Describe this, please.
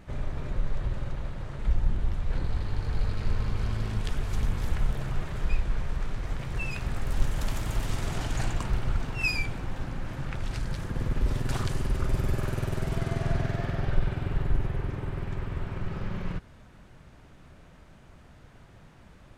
Motor Truck
ambience, car, cars, day, h4, motor, street, truck